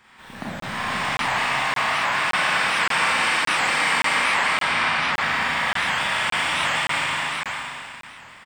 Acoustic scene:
street